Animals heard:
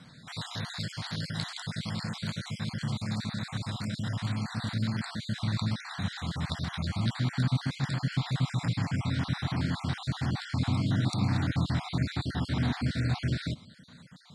Eastern Towhee